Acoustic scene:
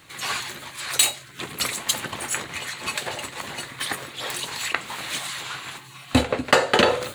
kitchen